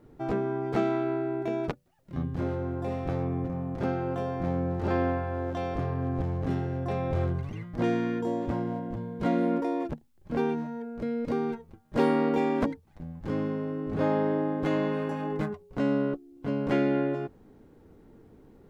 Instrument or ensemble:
acoustic guitar